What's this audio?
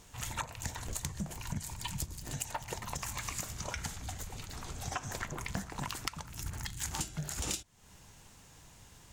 Dog Eating from Bowl
Staffordshire Bull Terrier eating minced meat from metal bowl.
Recorded with Sound Devices 722 and Sennheiser MKH20/30 in MS.
Converted to XY.